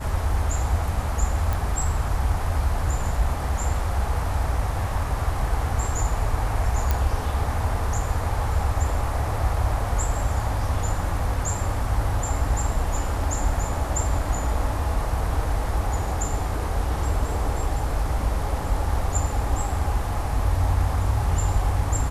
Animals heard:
Black-capped Chickadee